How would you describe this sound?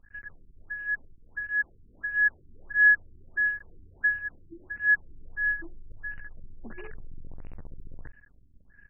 Crystal bowl Ab4 1
A slightly wet crystal bowl rubbed with my finger. Tuned in Ab4. Taça de cristal úmida esfregada com o dedo . Afinada em Ab4